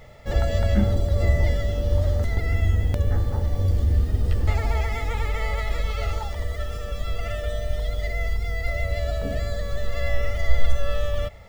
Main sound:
mosquito